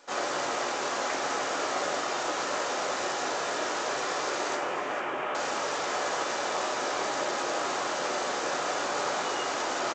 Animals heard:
Hermit Thrush